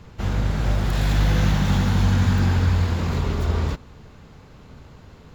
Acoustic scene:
street